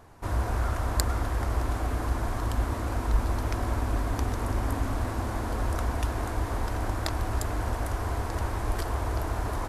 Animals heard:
American Crow